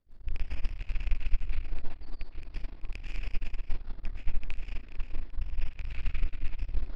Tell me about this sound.
Caida de rio
Lo grabe en un rio cerca de UIO-Ecuador.